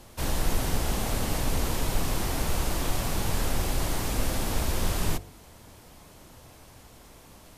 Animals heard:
Hermit Thrush